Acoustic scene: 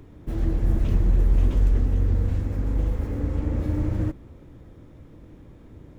bus